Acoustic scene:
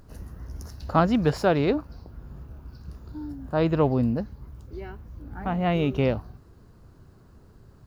park